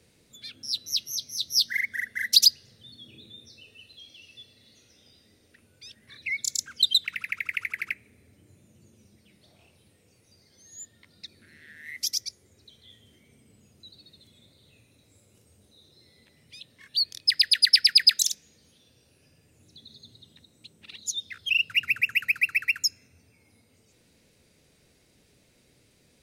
Nightingale song 4
Nightingale singing at dusk April, 25. 2010 in a forest near Cologne. Distant traffic and some jetplane noise. Low frequences filtered. Parabolic shield with Vivanco EM 35 plus preamp, Marantz PMD 671.
bird, bird-song, csalogany, etelansatakieli, field-recording, forest, fulemule, luscinia-megarhynchos, nachtegaal, nachtigall, nature, nightingale, rossignol, rossignol-philomele, rossinyol, rouxinol, ruisenor-comun, slowik-rdzawy, sornattergal, spring, sydlig-nattergal, sydnaktergal, usignolo